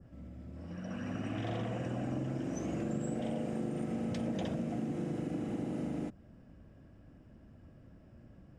Truck-Diesel 07Dodge Inside
diesel, inside